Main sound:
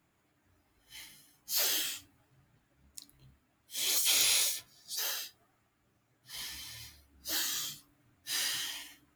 sniff